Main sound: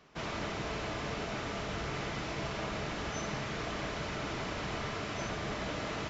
fan